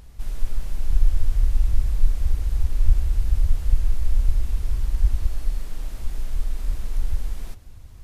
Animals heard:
Black-throated Green Warbler